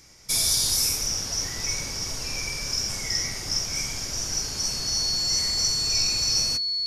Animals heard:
Hauxwell's Thrush, unidentified bird